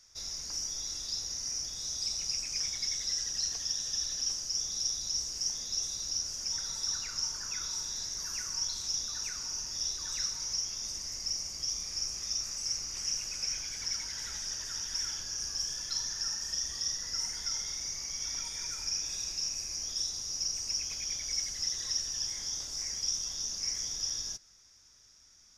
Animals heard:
Cinnamon-rumped Foliage-gleaner, Gray Antbird, Straight-billed Woodcreeper, Thrush-like Wren